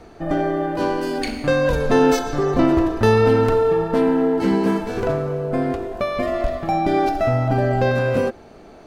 Light acoustic jazz instrumental composition. Rythm and solo guitar.